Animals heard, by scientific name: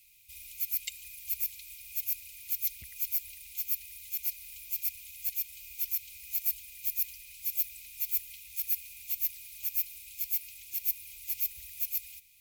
Platycleis intermedia